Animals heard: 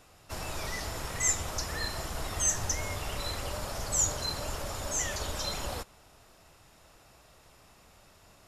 Collared Sunbird